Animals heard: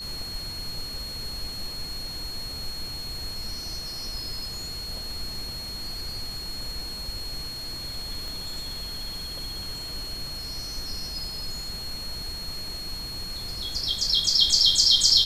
Black-throated Green Warbler, Hairy Woodpecker, Ovenbird